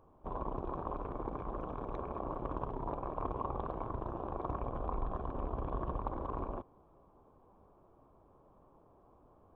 Geothermal Hotpot
Hydrophone recording of geothermal “hotpot” (hot spring) along the Laugavegur Trail in the Landmannalaugar region of Iceland. Recorded in July 2014.